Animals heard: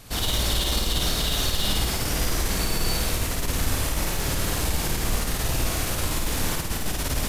Black-throated Green Warbler, Ovenbird